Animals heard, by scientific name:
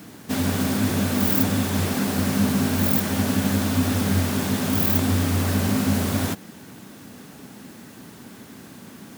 Rhacocleis germanica